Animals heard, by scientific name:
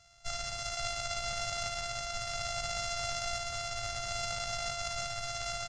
Leptodactylus fuscus